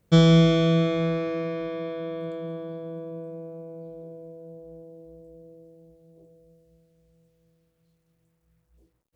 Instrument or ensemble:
harpsichord